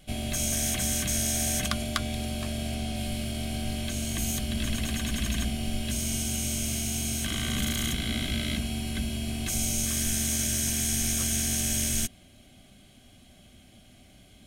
Old crashed hard drive
ambient, computer, disk, drive, fail, H1N, hard, hard-drive, hdd, machine, motor, rattle, scraping, Zoom